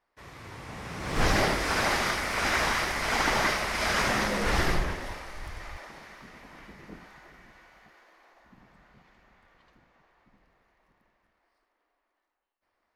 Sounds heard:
train, rail transport, vehicle